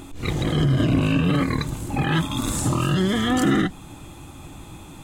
Pig Grunt 04
A pig grunts at another pig (or creature) in annoyance.
nature, animals, annoyed, farm, creature